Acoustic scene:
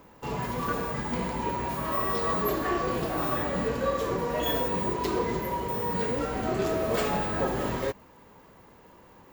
cafe